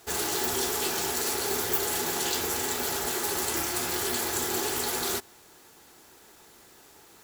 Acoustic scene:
restroom